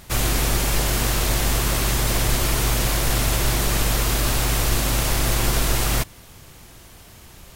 ECU-(A-XX)17+
Engine Starter Iso Synchrone
Engine, Iso, Starter, Synchrone